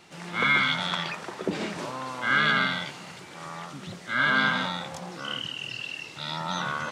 Gnous-En nombre+amb
A lot of wildebeests during their migration in Tanzania recorded on DAT (Tascam DAP-1) with a Sennheiser ME66 by G de Courtivron.
tanzania, africa, gnu, wilbeest